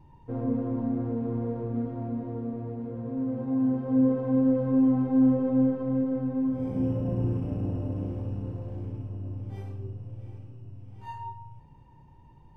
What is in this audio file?
Smooth, flowing synth pad sound.